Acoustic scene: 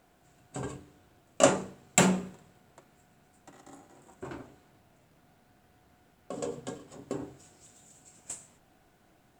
kitchen